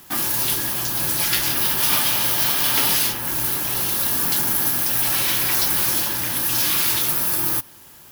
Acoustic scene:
restroom